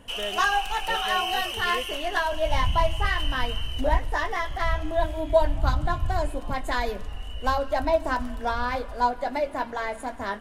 November demonstrations, Bangkok, Thailand
Political speech of the opposition party at the Democracy Monument. Demonstrations of November 2013 in Bangkok.
Recorded the 01/12/2013, at 8:30 am.
anti-governmental, democracy-monument, demonstration, opposition, party, political, protest, speech